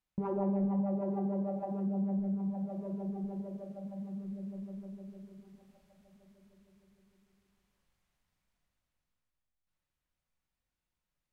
soft rubber
twang-like sound emulating a ruler movement